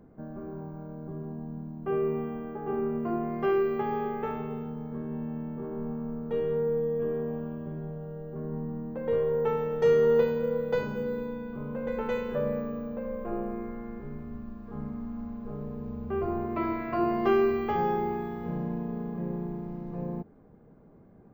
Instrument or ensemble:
solo piano